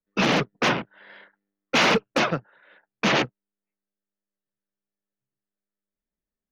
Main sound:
cough